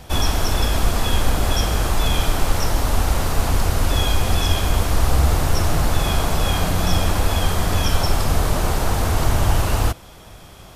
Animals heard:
Blue Jay, Red Squirrel